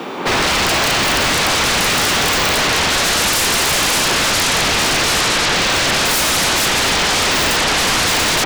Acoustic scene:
restaurant